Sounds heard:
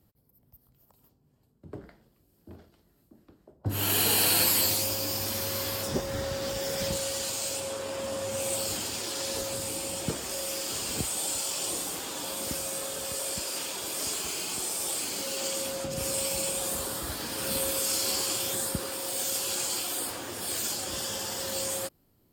footsteps, vacuum cleaner